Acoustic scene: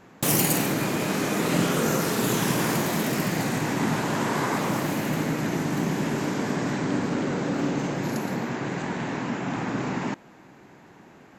street